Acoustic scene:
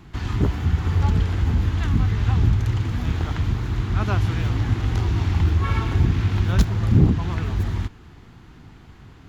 street